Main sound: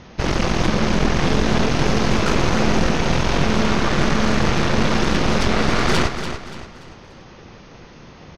slide rail